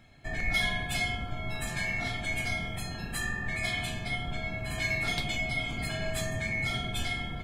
Nautical Wind Chimes in Sault Ste. Marie, Ontario, Canada
Nautical Wind Chime sculpture located on the St. Mary's River boardwalk in Sault Ste. Marie, Ontario, Canada.
You can download a pack of free stock footage taken during the time of this recording here:
amateur, art-installation, bells, boardwalk, canada, cars, chimes, field-recording, high-quality, historical, nature, nautical, noise, river, sculpture, urban, water, wind-noise, zoom, zoom-h4